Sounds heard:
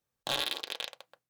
fart